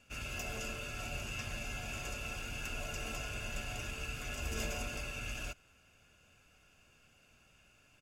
ambient noise (radiator)
Recording of ambient room noise with a relatively uncooperative radiator.
ambience, MTC500-M002-s14, radiator, room-noise